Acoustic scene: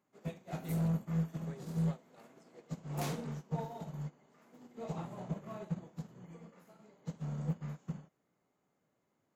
cafe